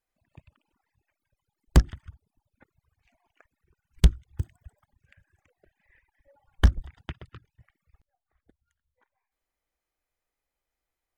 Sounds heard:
thump and thud